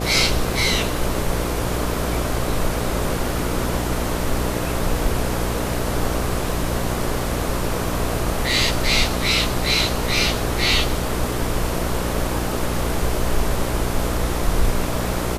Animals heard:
Steller's Jay